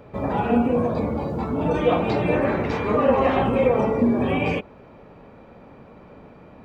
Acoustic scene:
cafe